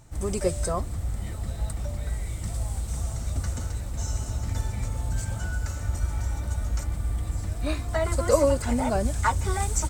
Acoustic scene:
car